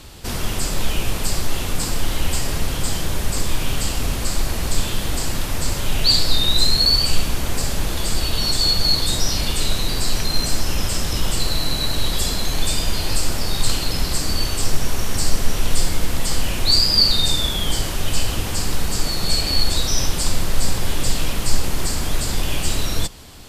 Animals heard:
Black-throated Green Warbler, Eastern Chipmunk, Eastern Wood pewee, Red-eyed Vireo, Winter Wren